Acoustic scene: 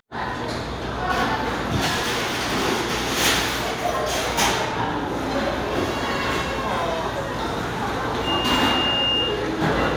restaurant